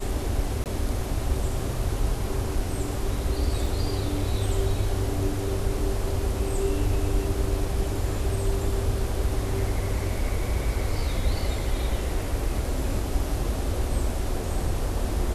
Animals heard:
Red-bellied Woodpecker, Tufted Titmouse, Veery